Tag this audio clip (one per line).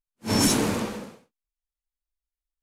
Dagger
Magic
Spell
Swing
Swish
Sword
Wind
Wizard